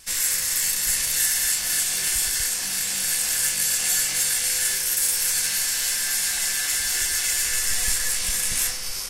Man grinding with little hand grinder in my backyard.
Recorded with tascam dr-07 A/B from balcony (cca 7 meters high)
metal, industry, tools